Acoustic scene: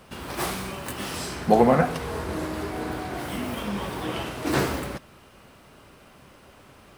restaurant